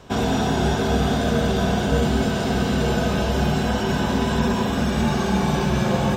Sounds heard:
toilet flushing